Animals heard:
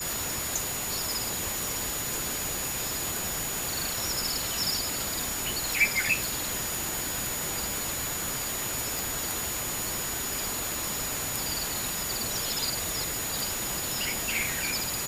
Common Bulbul, Little Swift